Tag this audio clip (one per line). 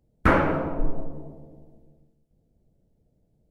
metal
barrel
percussive
single-hit